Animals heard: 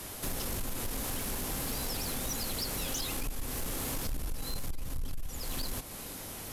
Hawaii Amakihi, Warbling White-eye, Yellow-fronted Canary